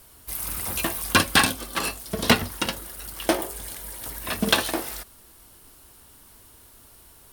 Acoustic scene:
kitchen